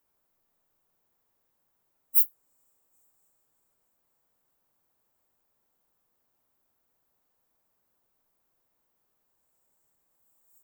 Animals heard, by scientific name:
Steropleurus andalusius